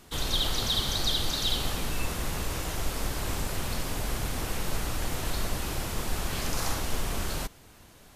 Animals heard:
American Robin, Ovenbird